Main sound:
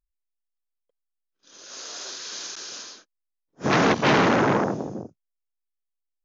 sigh